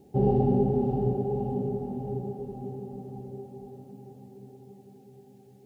Result of a Tone2 Firebird session with several Reverbs.
ambient, atmosphere, dark, experimental, reverb